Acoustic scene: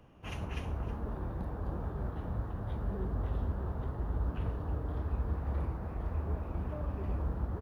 park